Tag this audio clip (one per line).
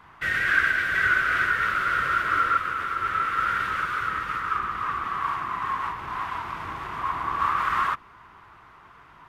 Breeze
Arctic
Cold
Windy
Storm
Wind